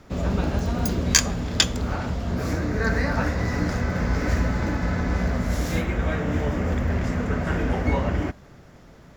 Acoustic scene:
restaurant